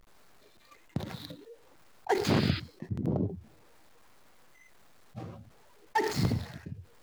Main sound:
sneeze